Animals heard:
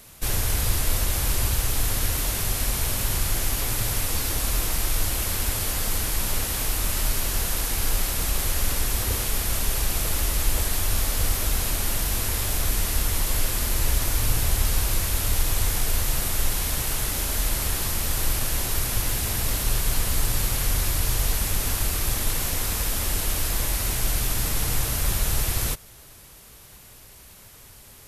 Hawaii Amakihi